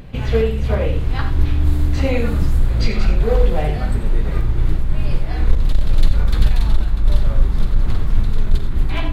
Elephant & Castle - Short bus journey
ambiance, field-recording, general-noise, ambient, soundscape, background-sound, london, atmosphere, ambience, city